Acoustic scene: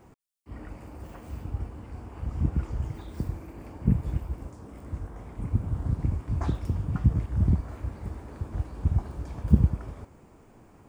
residential area